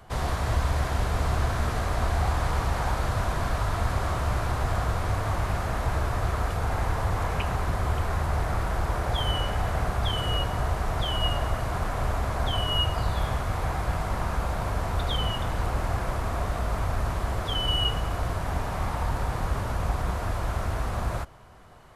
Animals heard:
Red-winged Blackbird